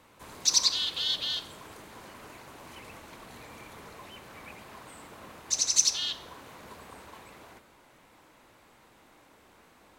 Black Capped Chickadee (Poecile atricapillus). You can also hear the intermittent 'chip' of the Song Sparrow in this recording.
black, capped